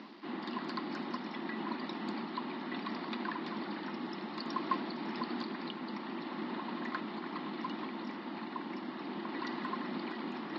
Water-Fan
Field recording of cat water fountain and a fan.
water, fan, field-recording, dripping